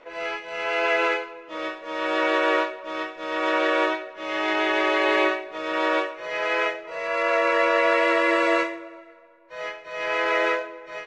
Cello Song
Soundtrack, Drama, Happy, Nostalgia